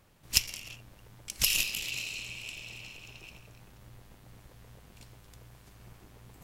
1977matchboxno60holdenpickup
Me spinning the wheels of a vintage 1977 Matchbox #60 "Holden Pickup" (looks like a Chevy El Camino to me) without the missing yellow motor cycle attachment that slid into the bed.
car, matchbox, spin, unedited, wheel